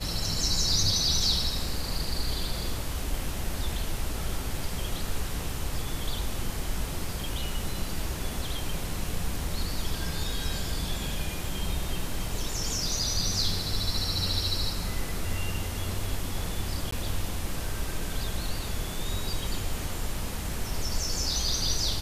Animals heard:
Blackburnian Warbler, Chestnut-sided Warbler, Eastern Wood pewee, Hermit Thrush, Pine Warbler, Red-eyed Vireo